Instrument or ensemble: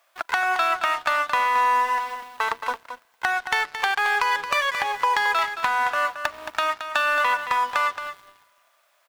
acoustic guitar